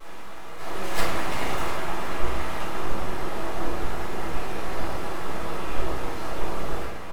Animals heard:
Red-eyed Vireo